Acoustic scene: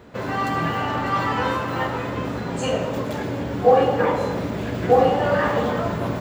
subway station